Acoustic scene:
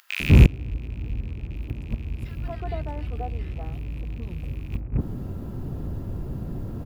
car